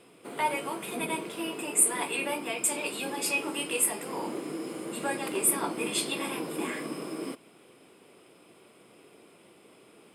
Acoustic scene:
subway